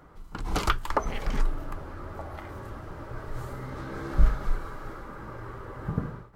opening window
me opening a window to the noise of a city.